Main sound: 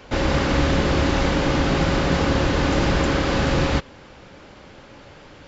valve